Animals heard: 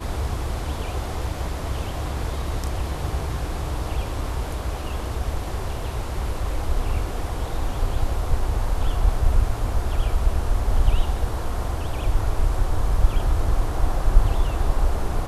Red-eyed Vireo